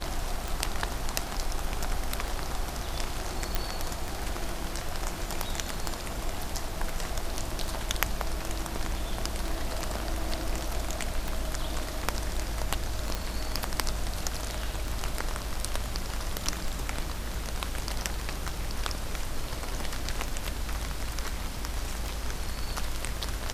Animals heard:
Black-throated Green Warbler, Golden-crowned Kinglet